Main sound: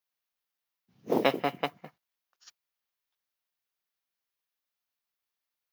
laughter